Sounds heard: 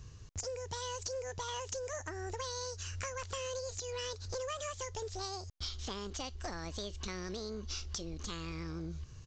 singing, human voice